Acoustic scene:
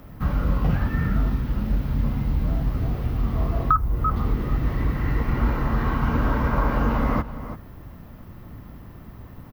residential area